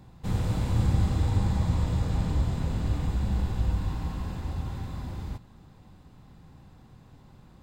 Footsteps of the Beast
The sound of a huge creature stomping their feet, or walking outdoors.
Monster, Footsteps, Beast